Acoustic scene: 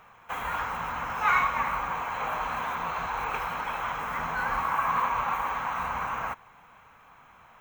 park